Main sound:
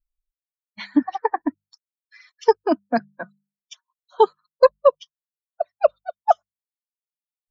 laughter